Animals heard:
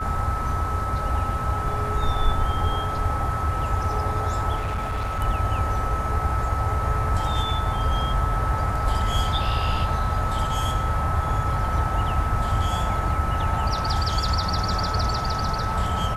Baltimore Oriole, Black-capped Chickadee, Common Grackle, Red-winged Blackbird, Swamp Sparrow